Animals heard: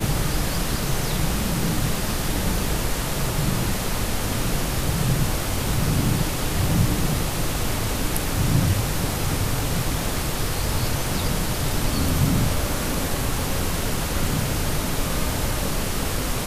Yellow-rumped Warbler